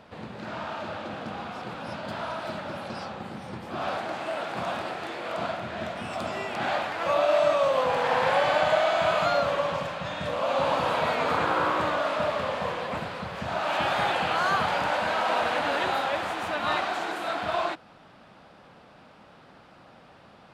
Soccer Stadium game FCSP vs. Bochum
Recording of a soccer game between FC St. Pauli and VFL Bochum at 8th November 2019 at Millerntor Stadium in Hamburg. Recorded with Shure MV88+ in stereo mode.
game, Soccer, people, FC, Cheers, FCSP, play, Hamburg, Pauli, Bochum, Stadium, St, Millerntor